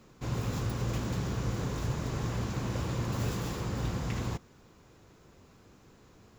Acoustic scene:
subway